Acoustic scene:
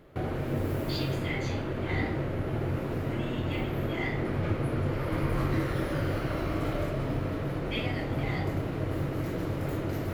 elevator